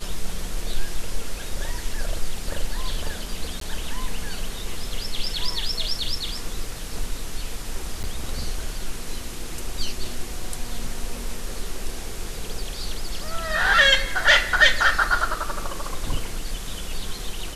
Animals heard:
Chinese Hwamei, Erckel's Francolin, Hawaii Amakihi, House Finch